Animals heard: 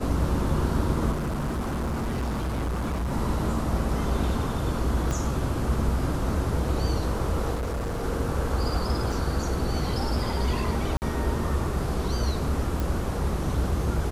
Great Kiskadee, Tropical Kingbird